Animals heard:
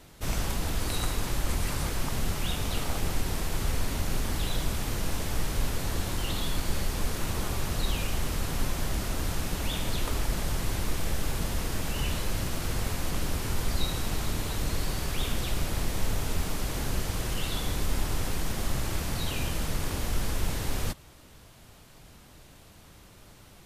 Blue-headed Vireo